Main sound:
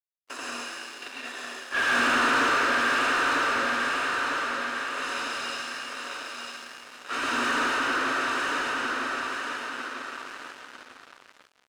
sigh